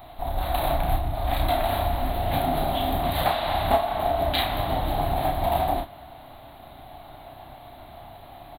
Waterloo, south bank skaters